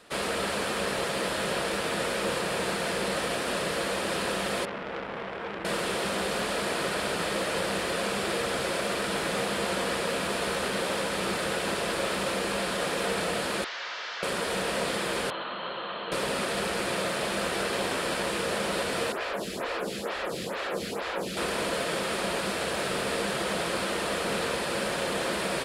Fume extractor - Suomen puhallintehdas oy - On run off at the nozzle
Fume extractor turned on, running in it's own pace and turned off as heard close to the suction nozzle.
26bar, 80bpm, concrete-music, fume, metalwork, suction, vacuum